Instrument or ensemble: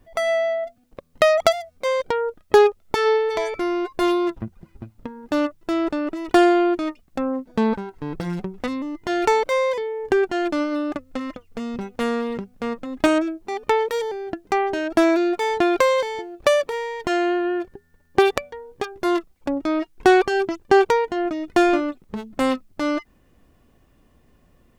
acoustic guitar